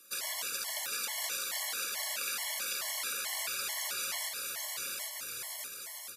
Heavy Rain w/ Cars
A short clip I recorded with a Samsung R10 camcorder. I opened a window and placed the camera on my window ledge during a pretty heavy rain fall, includes cars going past.
torrential-rain, shower, cars-going-past, field-recording, rain, heavy